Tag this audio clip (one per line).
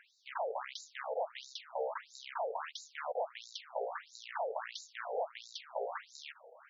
beat
hard
hardtrance
trance